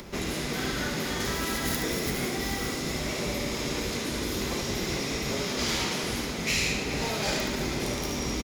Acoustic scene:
cafe